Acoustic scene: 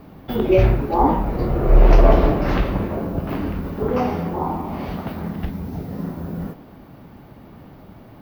elevator